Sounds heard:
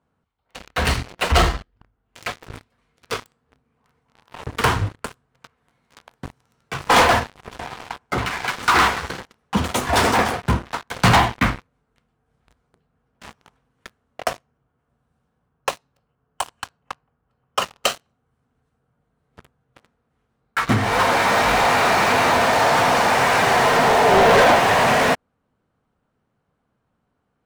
door open close, footsteps, keychain, light switch, vacuum cleaner